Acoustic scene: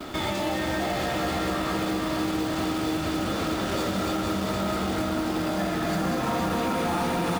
restaurant